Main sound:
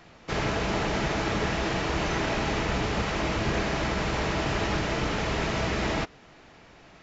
fan